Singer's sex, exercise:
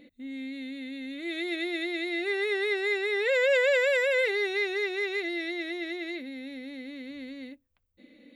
female, arpeggios